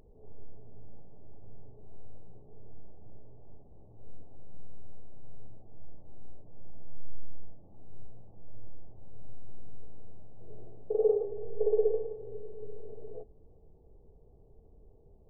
This is a 55cent (halftones) downpitched version of the SEP-10-2021-Cricket-Datablocks cricket recording. Like you take an audio tape and just slow the playback down. Not FFT transposed, just played very slow. No effects were added.
I was absolutely puzzled that the cricket sound seems to have some sort of reverb and delay in it given the transformed time-domain (that we normally do not recognize at the frequencies we can barely hear). It seems the short zz-zz-zz-zzzt we hear from a group of tiny insects who seem to be in perfect sync travels a very long way. (I guess they were 10-20 meters away)